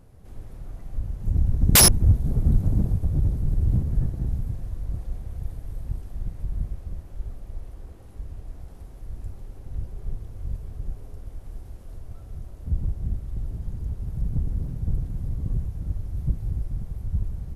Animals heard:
Canada Goose